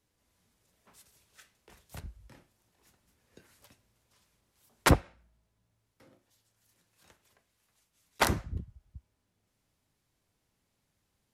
pancakes being dropped onto a plate from around one meter distance, could be used as a punch sound